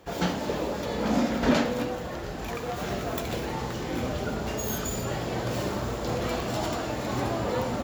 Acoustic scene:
crowded indoor